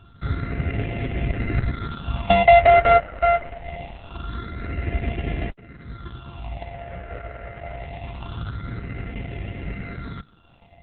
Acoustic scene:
residential area